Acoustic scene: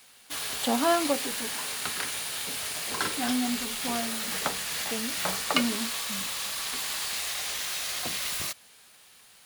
kitchen